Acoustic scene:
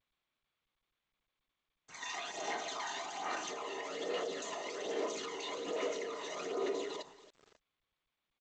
restroom